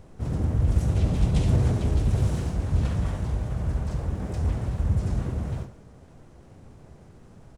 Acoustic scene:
bus